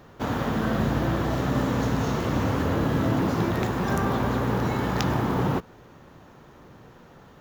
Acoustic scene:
street